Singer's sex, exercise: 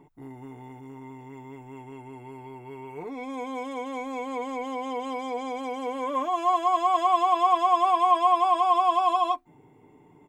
male, long tones